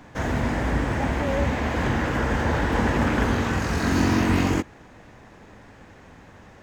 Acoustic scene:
street